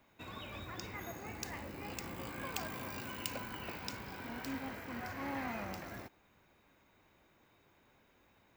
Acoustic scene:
park